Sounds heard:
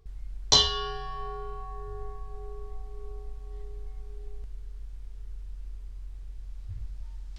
dishes and pots and pans, domestic sounds and home sounds